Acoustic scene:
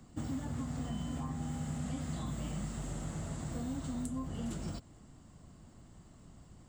bus